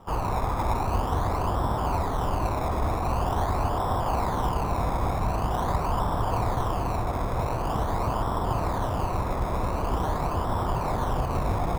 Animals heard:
Cedar Waxwing